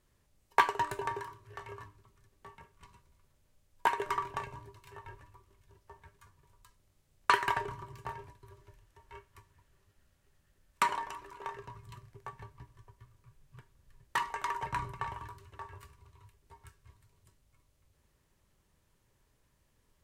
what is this
Rolling Can Sound 2
Recorded rolling can sound. I Used AT2020 microphone